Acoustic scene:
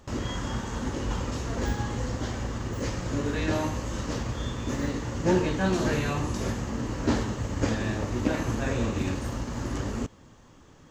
subway station